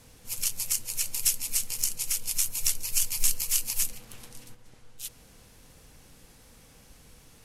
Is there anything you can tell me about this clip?
grabacion de un salero. Field-recording of salt
sal, salero, salt